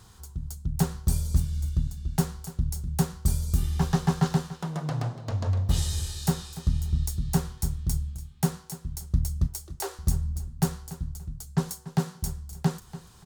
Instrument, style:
drum kit, hiphop